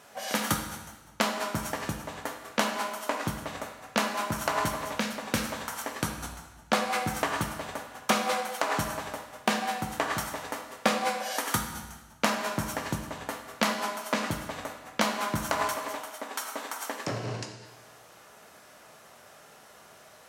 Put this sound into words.
Blame The Kush
I love kush...and beats that are at 87 BPM and sound like this!
87, beat, bitcrush, bpm, dnb, dub, electronic, good, hip, hop, kit, kush, rap, snickerdoodle